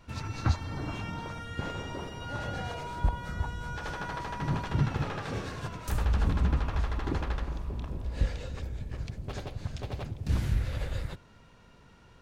sound of a soldier fleeing the battlefield.
198849__bone666138__war-ensemble
201671__frankie01234__mp5-submachine-gun-down-the-street
96973__kizilsungur__military_alarm
424317__miksmusic__explosion-in-the-air
347593__nicjonesaudio_battle-rifle
391725__morganpurkis__battle-rifle
56900__syna-max__war
387140__frankum__sounds-of-war-01
151555__holymatt123__war-sounds
515818__arnaud-coutancier__thunder-clap-rain
162626__richardemoore__cw_cannon_single1
161967__qubodup__to-war-assault-drill-sergeant-shout
397292__theuncertainman__forward
456037__florianreichelt__heavy-breathing-while-running
265655__ylearkisto__sota-war